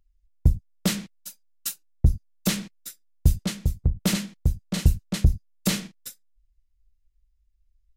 2 bars, panned + chorused hi-hats. some swing on the snare drum.
beat, drums, sequenced